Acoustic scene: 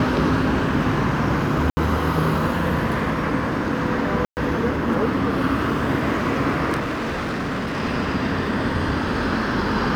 street